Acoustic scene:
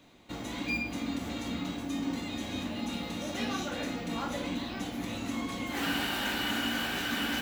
cafe